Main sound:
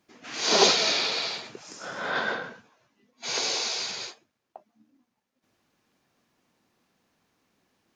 sniff